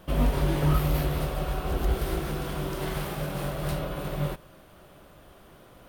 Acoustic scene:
elevator